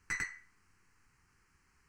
Beer Bottle Clinks-03
bottle, beer, klang, hit, clink, clang, jangle